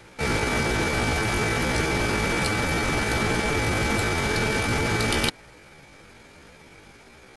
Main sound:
pump